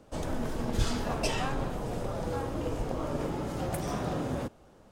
Street with people walking around, Prague center
Tascam DR-70D, Sennheiser K6 ME 66 mike, mono